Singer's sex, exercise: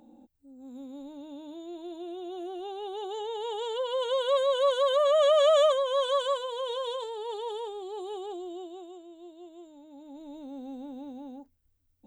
female, scales